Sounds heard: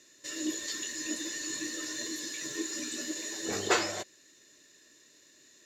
running water, vacuum cleaner